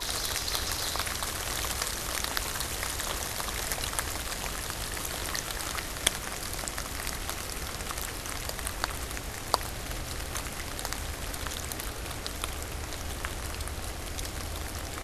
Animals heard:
Ovenbird